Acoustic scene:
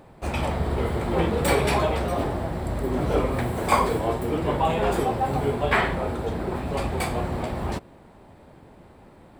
restaurant